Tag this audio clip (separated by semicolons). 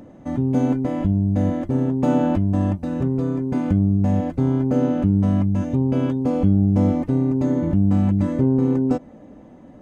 Major; Nova; Bossa; 90bpm; SS; C; EMG; Guitar; 89; 9